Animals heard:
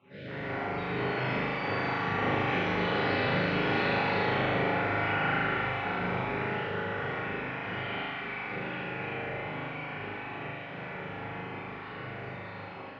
American Crow, Ovenbird, Red-eyed Vireo, Winter Wren